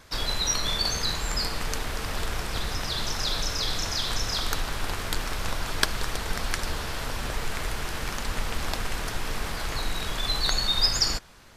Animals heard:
Ovenbird, Winter Wren